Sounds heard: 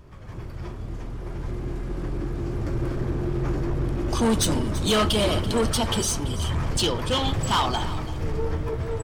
vehicle